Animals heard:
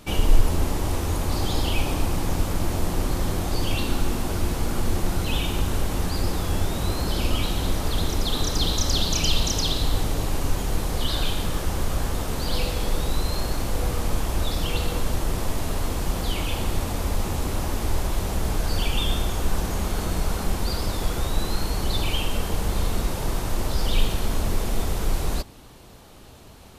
Eastern Wood pewee, Ovenbird, Red-eyed Vireo